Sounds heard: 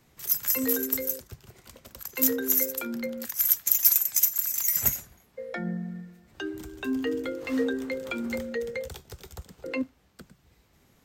keyboard typing, keychain, phone ringing